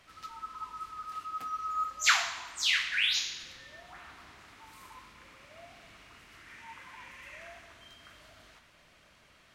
A recording of (mainly) a Northern Whipbirds. Recorded near lake Eacham in the rainforest. The fluttering of wings you can hear is from a Riflebird (Ptiloris magnificus). It was lightly raining at the time and a stream is audible. Recording chain: AT3032 microphone pair - Sound Devices MixPre - Edirol R09HR